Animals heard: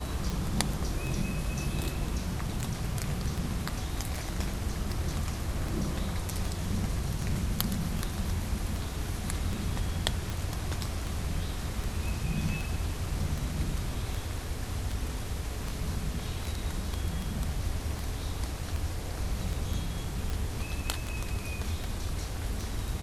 Black-capped Chickadee, Tufted Titmouse, unidentified bird